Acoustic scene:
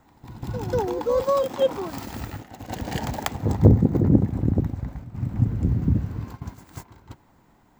park